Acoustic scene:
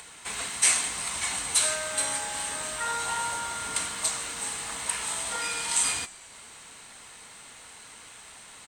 cafe